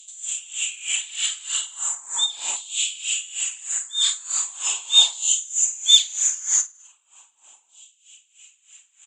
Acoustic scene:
park